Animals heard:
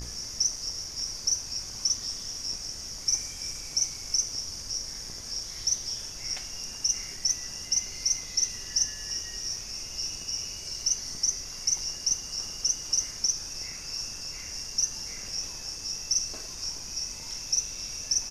Amazonian Motmot, Black-faced Antthrush, Dusky-capped Greenlet, Gray Antbird, Hauxwell's Thrush, Purple-throated Fruitcrow, Screaming Piha, Thrush-like Wren, White-throated Woodpecker